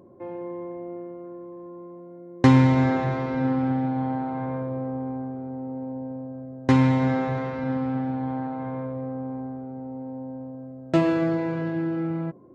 Really static piano notes i created for my intern aswel!
All things i created for my intern needed to be static and easy to follow